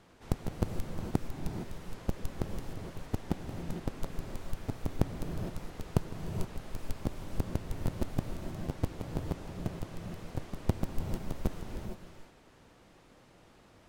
1990 33 rpm record crackle (medium wear)
A record crackle I built in Audacity. The year and rpm are in the file name.
warp, hiss, rpm, crackle, vinyl, wear, record